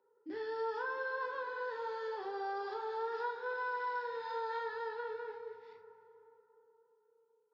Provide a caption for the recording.
Airy female vocal, no lyrics, just "ahhh" like a dentist visit turned weird. The clip preview might have squeaks and sound crappy, but the download is high quality and squeak free.
Recorded using Ardour with the UA4FX interface and the the t.bone sct 2000 mic.
You are welcome to use them in any project (music, video, art, interpretive dance, etc.).
The original song was made using 4/4 time at 125BPM
125bpm, female-vocal